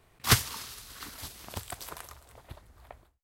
Log Falling in Forest
This is a recording of a log being thrown on the forest ground. This is a binaural recording.
Equipment:
Neumann KU 100 Dummy Head stereo microphone
Zaxcom Maxx